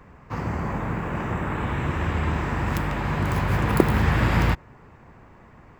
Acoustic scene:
street